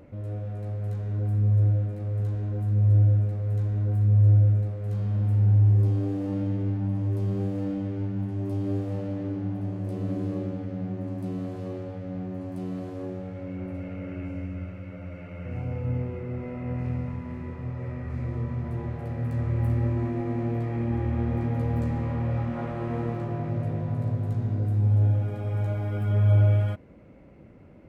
Sad Alone Orchestra Strings Vocal Choir Drama Noise music Mood Surround
Alone, Choir, Contemporary, Drama, Modern, Mood, music, Noise, Orchestra, Sad, Slow, Sound, Strange, String, Strings, Surround, Thriller, Vocal, Wait, Walk